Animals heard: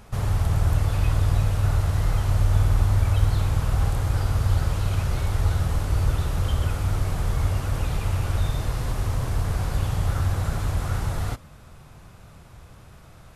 Gray Catbird